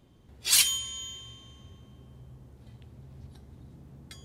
Sword Slice 15
Fifteenth recording of sword in large enclosed space slicing through body or against another metal weapon.
movie, slice, sword, foley, slash, sword-slash